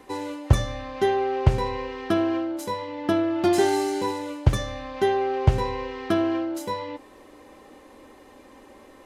Calm cinematic background. Made on Garage Band.